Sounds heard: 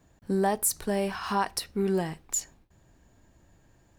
female speech and woman speaking, speech, human voice